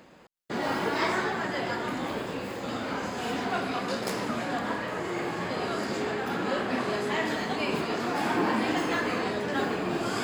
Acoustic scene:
restaurant